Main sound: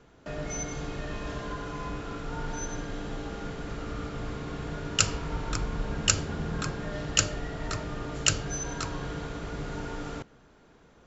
valve